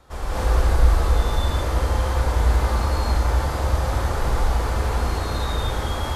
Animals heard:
Black-capped Chickadee